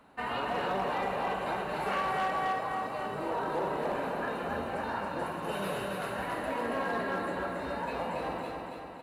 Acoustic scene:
cafe